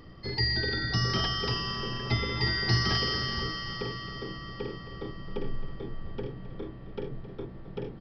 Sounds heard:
clock, mechanisms